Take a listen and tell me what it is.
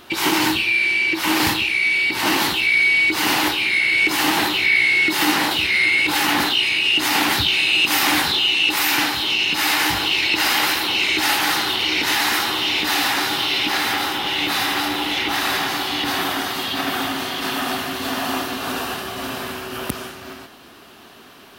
Liquid nitrogen being dispensed from a tank into a liquid nitrogen holder. I'm not sure why the tanks scream and breathe like that but they all seem to do it. The gas rushing is nitrogen that has evaporated, the sound gets lower as liquid goes through the hose.